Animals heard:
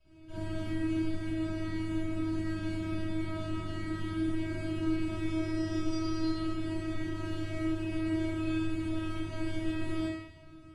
Hermit Thrush, Red-breasted Nuthatch, Yellow-rumped Warbler